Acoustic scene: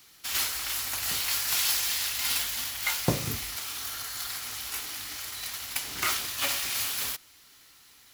kitchen